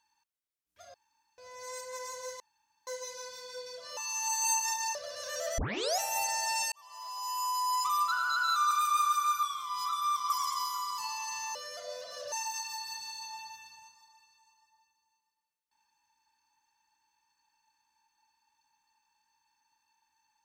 DiZi Chinese Flute Sample 2
flute, chinese, relaxation, dizi, asian, instrument, new, relaxing, age